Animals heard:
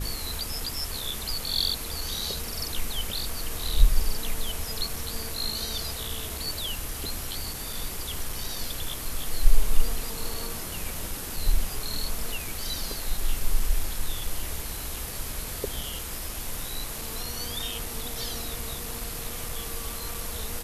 Eurasian Skylark, Hawaii Amakihi